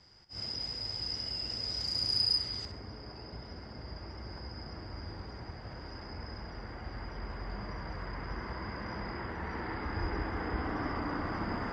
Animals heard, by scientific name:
Truljalia hibinonis